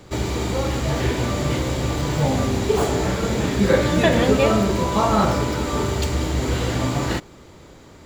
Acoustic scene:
cafe